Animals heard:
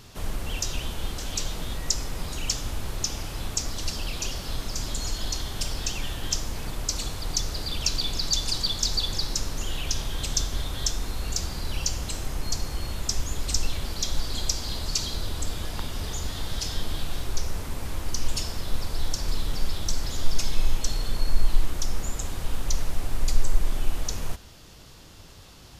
Black-capped Chickadee, Black-throated Blue Warbler, Black-throated Green Warbler, Hermit Thrush, Ovenbird, Red-eyed Vireo